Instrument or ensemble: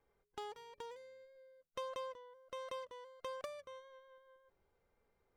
acoustic guitar